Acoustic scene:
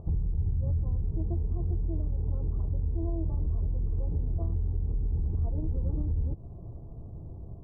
car